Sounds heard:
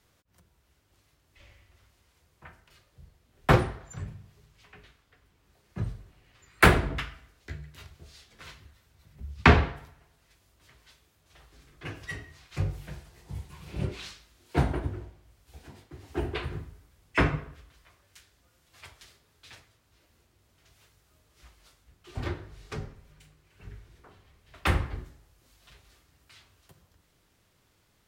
footsteps, wardrobe drawer open close